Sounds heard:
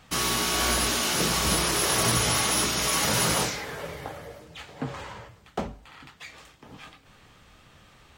footsteps, vacuum cleaner